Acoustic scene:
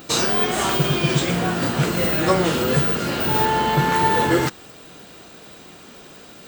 cafe